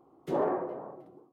close sheet-metal impact. some crackle.
impact, gong, metal